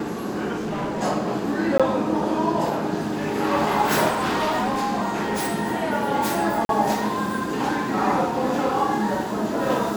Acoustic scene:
restaurant